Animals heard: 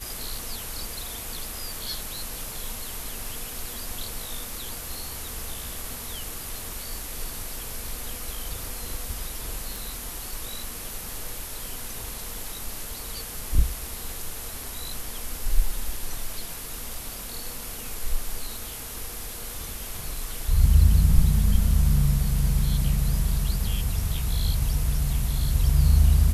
Eurasian Skylark, Hawaii Amakihi